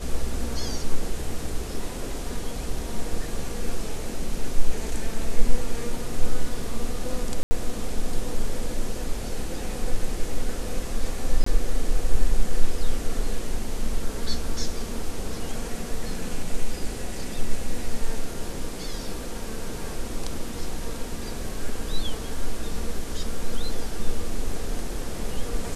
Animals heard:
Hawaii Amakihi